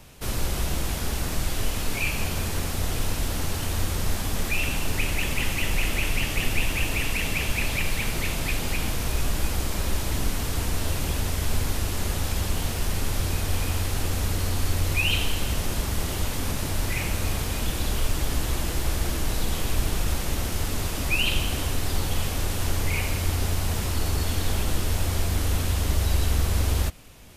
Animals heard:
Black-throated Green Warbler, Great Crested Flycatcher